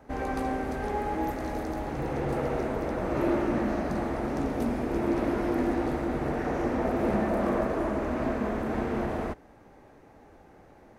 train station france(bordeaux)
A-B recording. Bordeaux (France) train station.
ambience, train-station, sncf